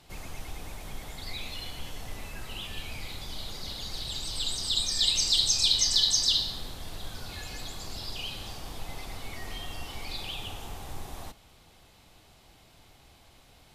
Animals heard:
American Robin, Black-and-white Warbler, Black-capped Chickadee, Hairy Woodpecker, Ovenbird, Red-eyed Vireo, Wood Thrush